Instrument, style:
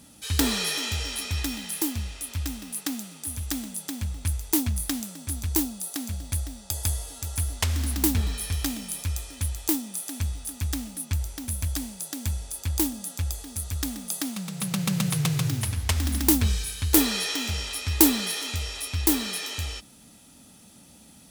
drum kit, jazz